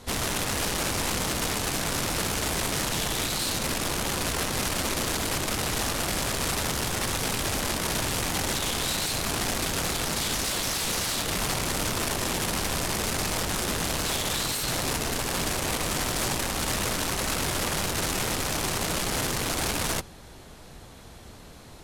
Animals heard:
Eastern Wood pewee, Ovenbird